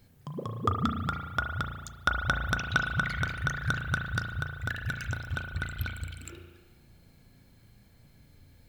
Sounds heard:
gurgling, chink and clink, liquid, water, glass